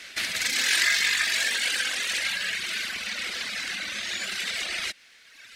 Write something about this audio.
20211010 PlaçaCentreCivicCarrer Humans Traffic Noisy Annoying
Urban Ambience Recording at the square in front of the Baró de Viver Centre Cívic, by Caracas Street, Barcelona, October 2021. Using a Zoom H-1 Recorder.
Annoying, Humans, Noisy, Traffic